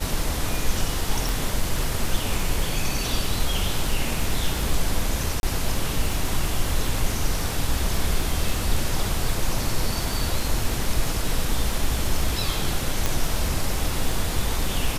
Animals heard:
Black-capped Chickadee, Black-throated Green Warbler, Scarlet Tanager, Yellow-bellied Sapsucker